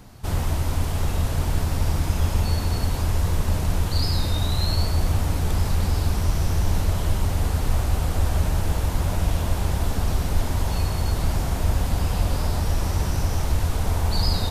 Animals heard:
Black-throated Green Warbler, Eastern Wood pewee, Northern Parula